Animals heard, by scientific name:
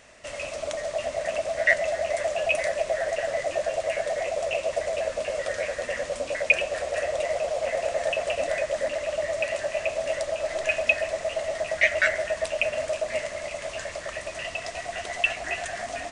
Boana bischoffi, Leptodactylus latrans, Rhinella icterica, Sphaenorhynchus surdus